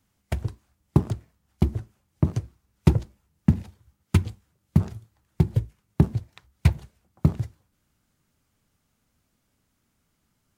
Footsteps Walking On Wooden Floor Medium Pace
Trainers, Sneakers, Quiet, Man, Shoes, Floor, Boots, Foley, Hard-Floor, Walk, High-Heels, Walking, Concrete, Wooden, Staggering, Woman, Footsteps, Hardwood-Floor, Trousers, medium-pace, Fabric, Clothing, Running, Heels, Wooden-Floor, Wood, medium-speed, Asphalt